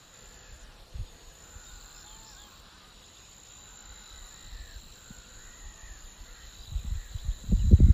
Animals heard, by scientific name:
Pteronemobius heydenii